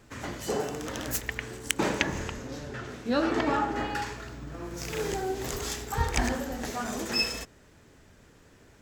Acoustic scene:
crowded indoor